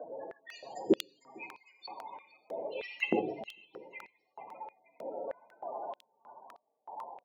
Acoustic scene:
kitchen